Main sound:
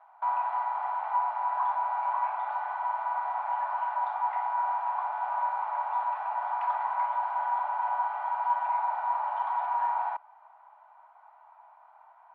pump